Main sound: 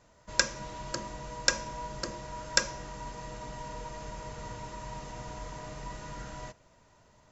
valve